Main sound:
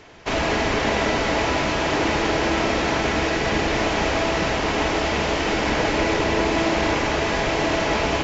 fan